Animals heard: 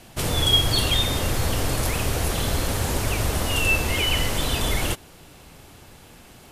Black-headed Grosbeak, Hermit Thrush